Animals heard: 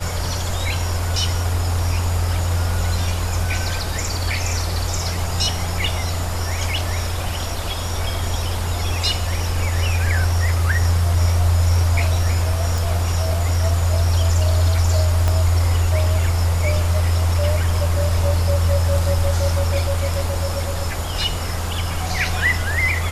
Emerald-spotted Wood-Dove